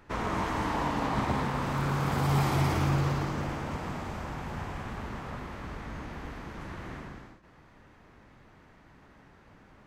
Cars passing by.
Recorded with Zoom H2. Edited with Audacity.
car, drive, driving, engine, engines, highway, vehichle